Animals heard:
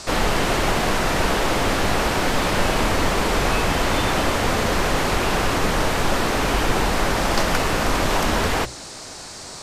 Hermit Thrush